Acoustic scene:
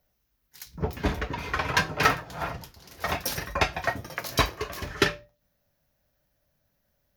kitchen